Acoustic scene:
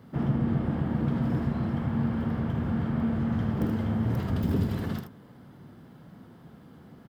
bus